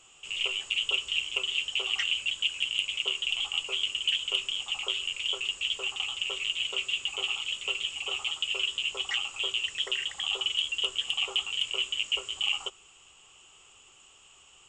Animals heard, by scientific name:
Boana bischoffi, Boana faber, Boana prasina, Sphaenorhynchus surdus